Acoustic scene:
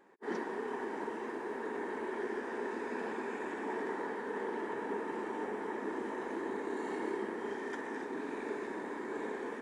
street